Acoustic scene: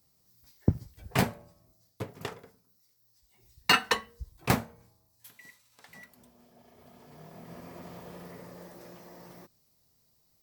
kitchen